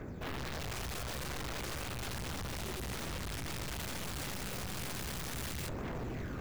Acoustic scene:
residential area